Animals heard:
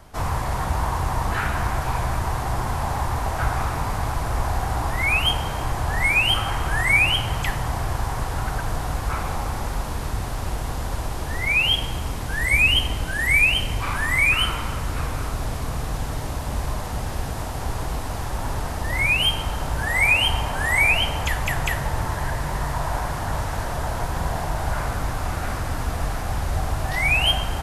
Northern Cardinal